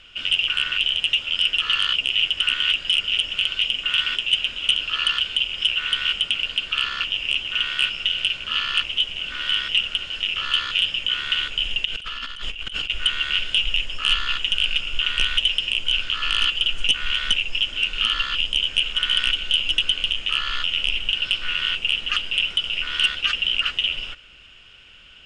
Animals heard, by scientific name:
Leptodactylus latrans, Scinax perereca, Sphaenorhynchus surdus